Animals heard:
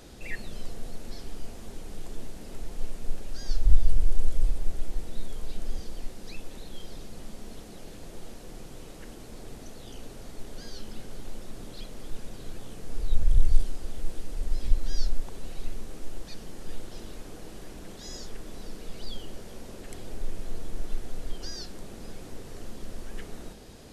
Hawaii Amakihi